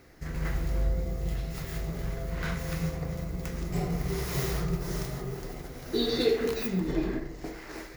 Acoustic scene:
elevator